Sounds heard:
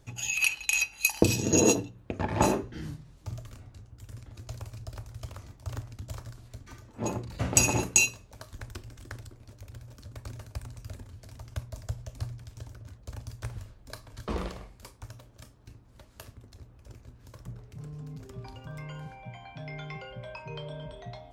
cutlery dishes, keyboard typing, phone ringing